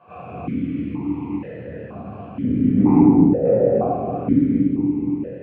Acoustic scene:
residential area